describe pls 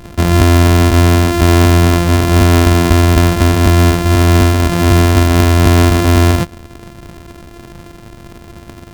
rhythmic dronescape 1 60bpm
a long rhythmic drone loop